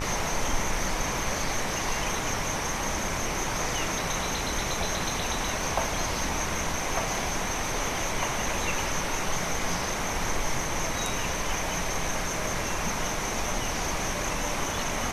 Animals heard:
African Bare-eyed Thrush